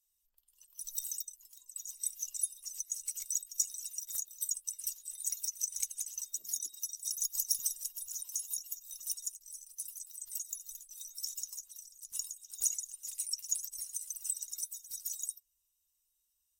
Anklet Jewelleries Payal
Sound of some thin anklets tossed from hand to hand